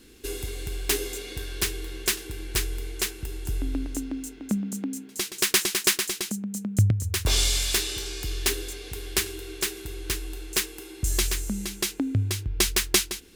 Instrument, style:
drum kit, latin